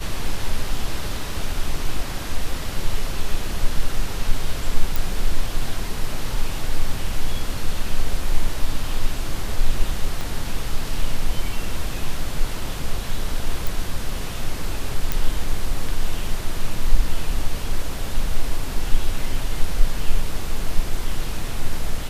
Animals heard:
Hermit Thrush, Red-eyed Vireo